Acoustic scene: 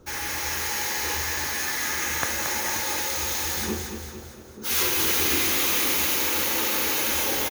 restroom